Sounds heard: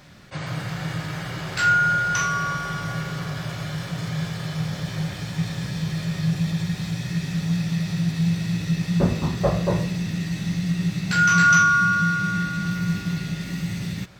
bell ringing